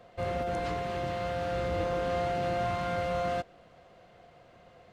Allertor Siren during Storm
This is my First Synth with a storm in the background! The 9/12 Port Siren is an ACA Allertor with a Fast Wind-Up. I added a Raspy Triangle Wave for the Allertor / Model 2T Effect. Before the Triangle Wave it sounded like a Screamer / P-15. I also added Reverb to the Thunder!
-Siren Boy
-MSS & More Team